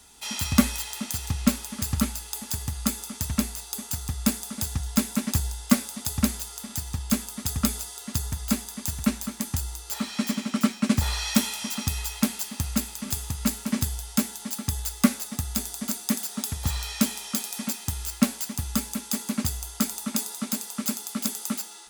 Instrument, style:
drum kit, dance